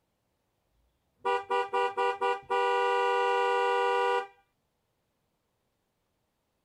Car Horn Irritated driver stuck in traffic
Car horn honking like a guy stuck in traffic (which I know all too well). two versions of irritation.
Recorded using a Audio Technica AT891R with a Scarlett Solo preamp then cleaned up using Izotope RX8 advanced to remove some ambient noise.
You may use as much as you want for whatever you want.
Hope it helps!
beep, car, cars, fi, field-recording, honk, honking, horn, traffic